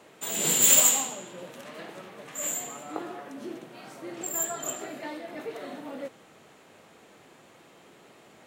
shop.shutter
shop shutter being closed and screeching + voices /persiana de una tienda que chirria al cerrarse + voces